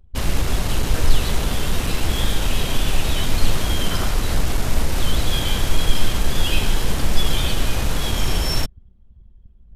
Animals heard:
Black-throated Green Warbler, Blue Jay, Red-eyed Vireo